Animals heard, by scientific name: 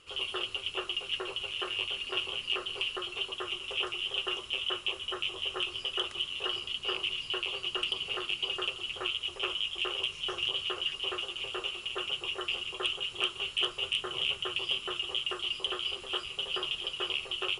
Boana faber, Dendropsophus minutus, Elachistocleis bicolor, Sphaenorhynchus surdus